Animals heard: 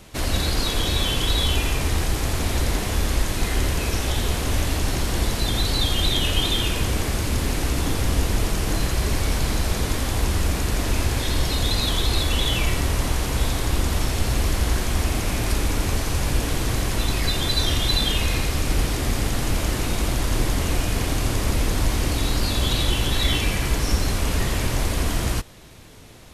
Veery